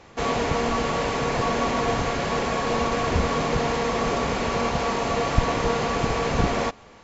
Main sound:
fan